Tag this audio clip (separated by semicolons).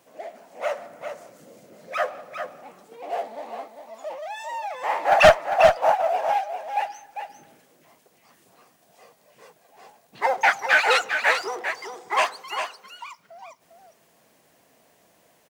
barking; dogs; whine